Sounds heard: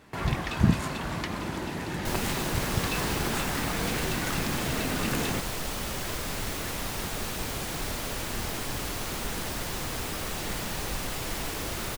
wind